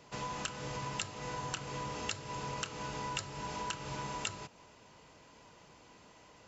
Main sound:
valve